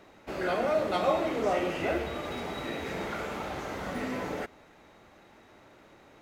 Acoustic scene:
subway station